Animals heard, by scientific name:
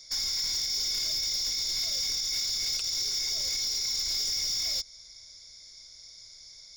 Boana albopunctata, Physalaemus cuvieri